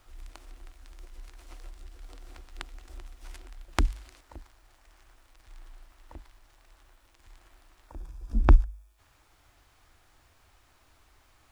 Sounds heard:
crackle